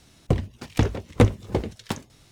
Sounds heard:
walk and footsteps